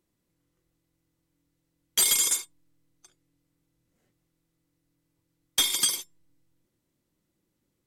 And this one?
spoon drop2
A teaspoon drops onto a plate. Several takes.
plate, foley, spoon, hit